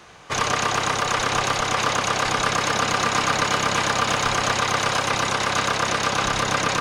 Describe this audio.
It's a sound of a big motor, who never ends.
fuel, grande